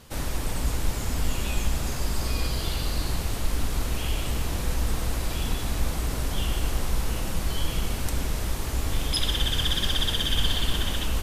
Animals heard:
Black-and-white Warbler, Hairy Woodpecker, Pine Warbler, Red-eyed Vireo